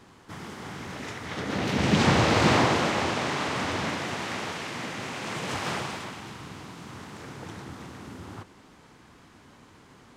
20121014 surf closeup 06
Waves breaking on a sandy shore, recorded right over the source. Good stereo image better appreciated in headphones. Recorded at Barra del Rompido Beach (Huelva province, S Spain) using Primo EM172 capsules inside widscreens, FEL Microphone Amplifier BMA2, PCM-M10 recorder.
Spain, surf, field-recording, waves, rumble, beach, splashing, water